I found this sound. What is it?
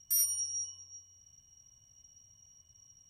20th chime in Mark Tree with 23 chimes
chime, marktree, barchime